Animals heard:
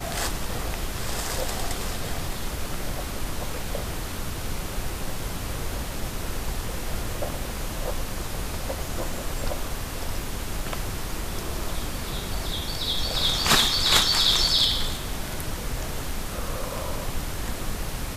Ovenbird